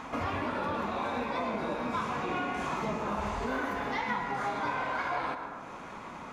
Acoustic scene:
crowded indoor